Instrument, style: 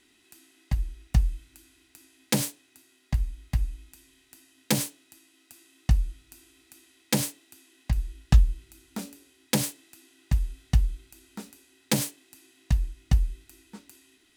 drum kit, rock